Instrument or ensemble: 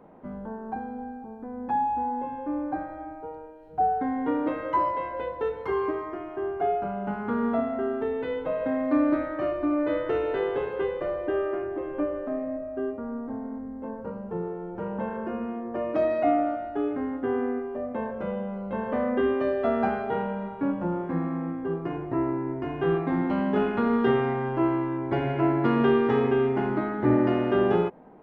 solo piano